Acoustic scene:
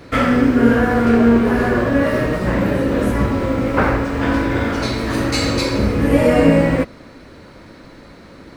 cafe